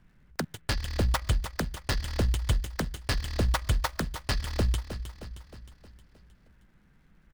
Mixcoatl RaggaTronic
Beat, Drumloop, Filter, Latino, Organic, Raggatronic, Reggeaton, Strange, Weird